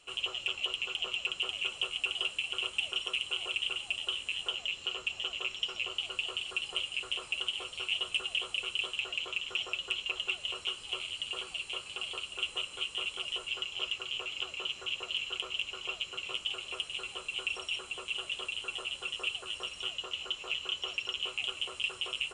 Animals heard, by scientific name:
Boana faber, Physalaemus cuvieri, Sphaenorhynchus surdus